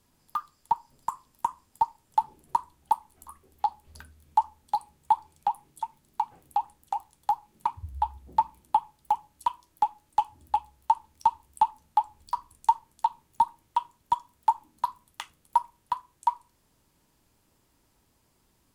Tap water glass medium drip-20120409-233646
Tap water dripping at medium speed into a glass, from empty to full. Recorded with Tascam DR-40 internal mics Stereo X-Y.
glass, water, drip